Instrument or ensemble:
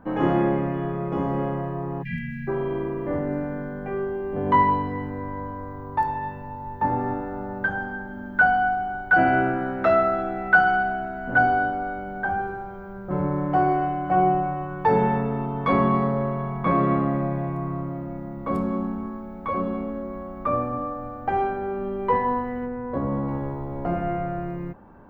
solo piano